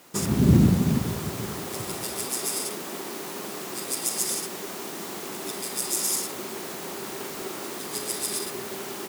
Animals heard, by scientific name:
Chorthippus dorsatus